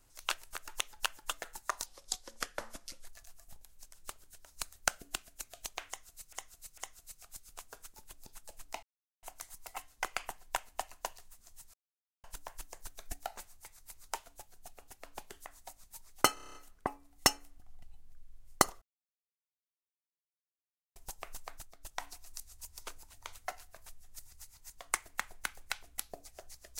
sand in a jar for you
Shaker sixteenths rhythm, sand in a jar.
Recorded with m-audio Microtrack II / T-mic
stereo-field, clang, sixteenths, shaker, repetitive, clack, metal